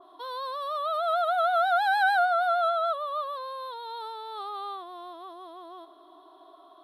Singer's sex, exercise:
female, scales